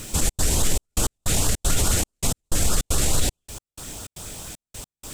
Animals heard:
American Crow, Red-eyed Vireo